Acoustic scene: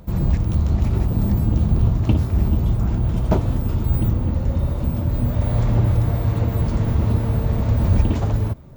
bus